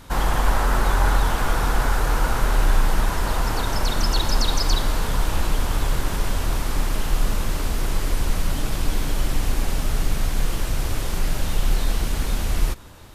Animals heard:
Ovenbird